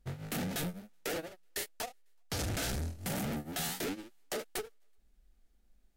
MOV.Beat 1
Computer beat created by Reason and edited in Logic 6 with a noise distortion and pitch modifier